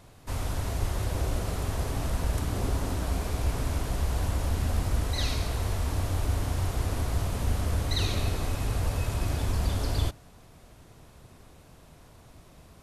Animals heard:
Northern Flicker, Ovenbird